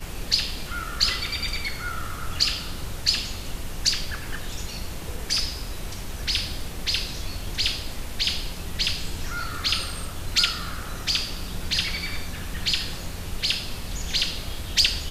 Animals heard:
American Crow, American Robin